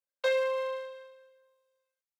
120 Concerta piano 04
layer of piano
piano, string, free, layer, loop, concert